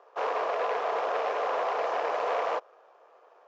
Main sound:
fan